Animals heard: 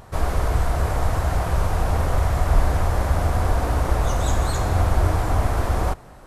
American Robin